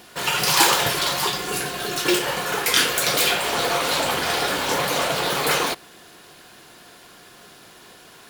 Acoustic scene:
restroom